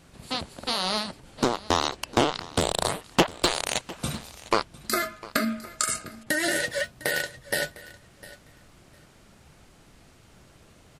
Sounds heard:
fart